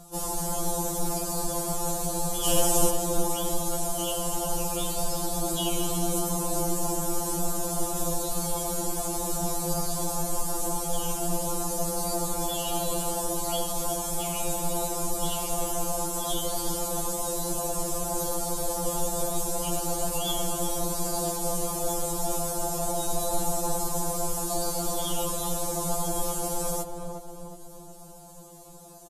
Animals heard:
Scarlet Tanager